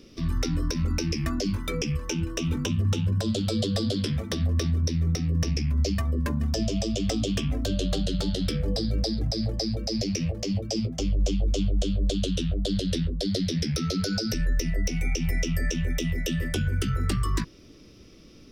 Short but effective jam loop. 108 BPM key of E minor.
jam, groove, minor, loop, 108, music, BPM, E